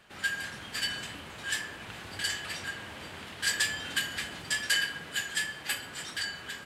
Abandoned Greenhouse by the Sea
Came across the skeleton of an old metal framed greenhouse on a walk. Wind was strong and making the dangling chains and collapsed metal bars swing around and sound like windchimes.
Recorded with a Tascam DR-40 portable recorder. Processing: Light use of both EQ and and L3 multi-band limiting.
Ambience, Greenhouse, Guernsey, Sea, Vinery, Wind, Windchimes